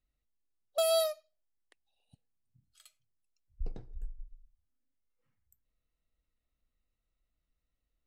Horn for bikes
bicycle, bike-horn, horn